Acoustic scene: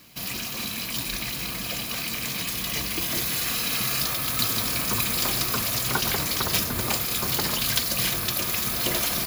kitchen